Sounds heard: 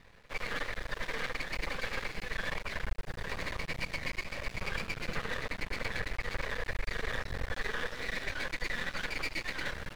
bird, frog, wild animals, animal